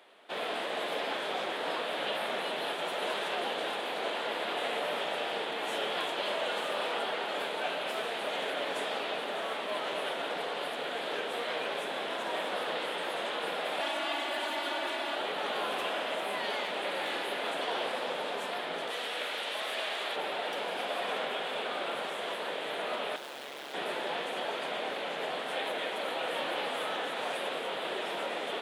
Large crowd medium distance stereo
A clean raw stereo recording of a about a thousand people chatting with each other. Almost no distinct dialogue. Recorded in stereo on an H4n. The microphone was positioned on the side of the crowd, close but not in the crowd. Recorded in a big space with huge ceilings--would be suitable for a theatre, auditorium, rally, sports game, etc., but an experienced editor might be able to make this into an outdoor scene as well. There might be minimal handling noise.